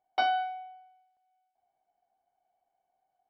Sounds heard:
piano, keyboard (musical), musical instrument, music